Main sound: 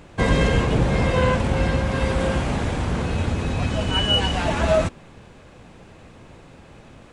bus